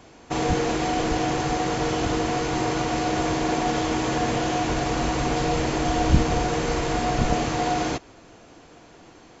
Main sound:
fan